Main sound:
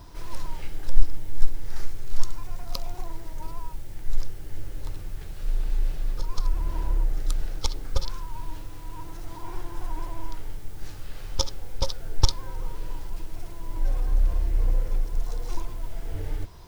mosquito